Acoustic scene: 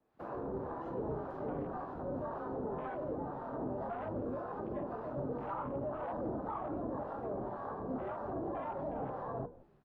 restaurant